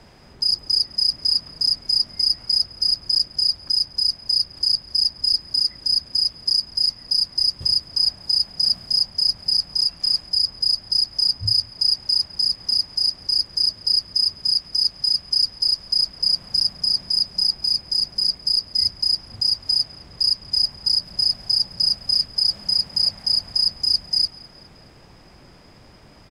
20090814.bolonia.cricket.close
Cricket singing very close. Recorded at Bolonia beach, near Tarifa (Cadiz, S pain). Shure WL183 pair (with windscreens) into Fel preamp, and Edirol R09 recorder. Unedited.
ambiance, bolonia, cricket, field-recording, insect, nature, night, south-spain, summer, tarifa